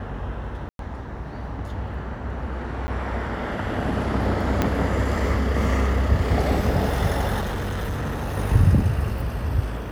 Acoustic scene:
street